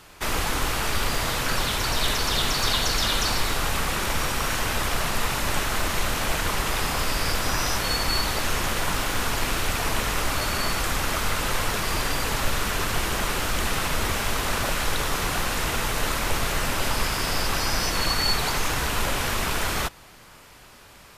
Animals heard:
Black-throated Green Warbler, Ovenbird